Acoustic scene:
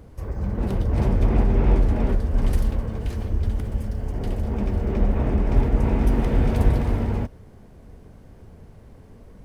bus